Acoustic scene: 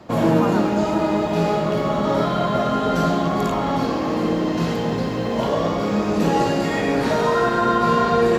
cafe